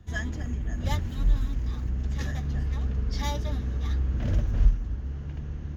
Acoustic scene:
car